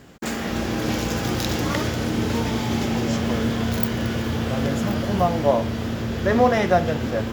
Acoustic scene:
cafe